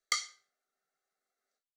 Sticks of God 020
drum, drumkit, god, real, stick